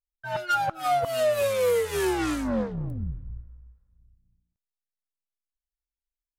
Electric Engine I
Sound of an engine powering up and powering down. Made with Studio One and all kinds of effects.
Powerup, Device, Downriser, Engine, Powerdown, SciFi, Effect, Electric, Film, Drive, Riser, Motor, Error, Rise, Movie, Fx, Sfx, Game, Malfunction, Transportation, Foley, Start